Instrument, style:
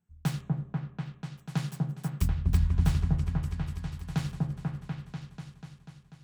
drum kit, hiphop